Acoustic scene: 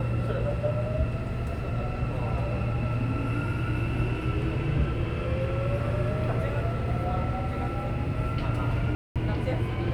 subway